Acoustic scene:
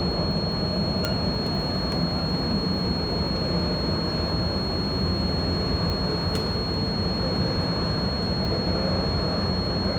subway station